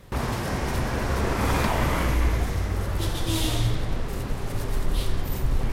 Sounds of vehicles in the street of Bogotá, Chapinero